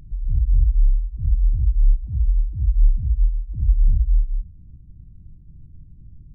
irregular heartbeat
took a sample of a tr909 kick drum, stretched it, added some reverb, bass boost, eq, compression, split the track and offset it slightly to create an irregular pulse...
beat, body, heartbeat, pulse